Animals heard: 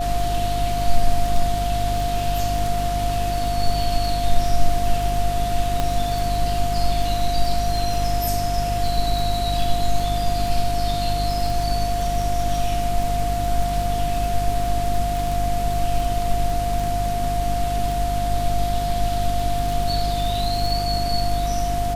Black-throated Green Warbler, Eastern Chipmunk, Eastern Wood pewee, Red-eyed Vireo, Winter Wren